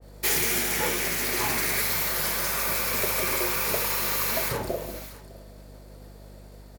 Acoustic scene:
restroom